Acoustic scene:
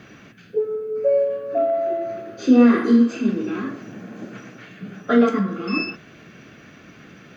elevator